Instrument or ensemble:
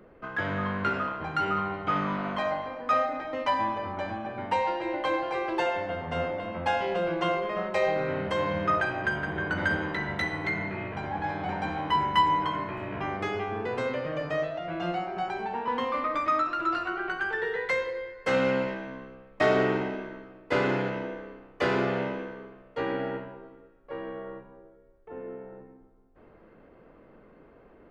solo piano